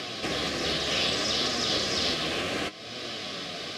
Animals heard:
Ovenbird, Red-eyed Vireo